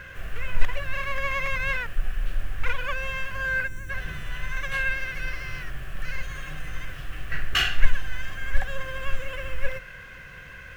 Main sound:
mosquito